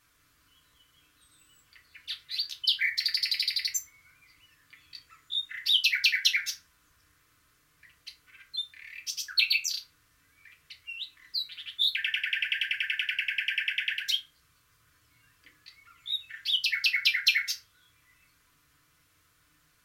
Nightingale song 2
Recorded at the same place as Nightingale song one ( forest north ofCologne, Germany), just one year later, in May 2003. In the background onecan hear the typical bird chorus of an early spring evening. Vivanco EM35 with preamp into Sony DAT-recorder.
field-recording, nightingale, bird, rossignol, spring, nature, usignolo, birdsong, rossinyol, forest, nachtegaal